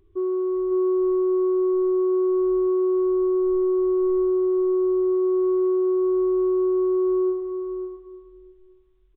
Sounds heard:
organ, keyboard (musical), musical instrument, music